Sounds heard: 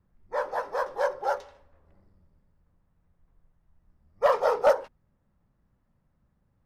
bark, dog, domestic animals and pets, animal